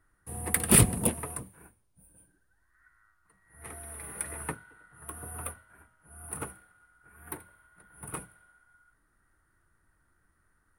What It Would Sound Like If You Would Put A Security Camera In A FNAF Game, Or If You Would PUt A VHS Into A Tape Recorder.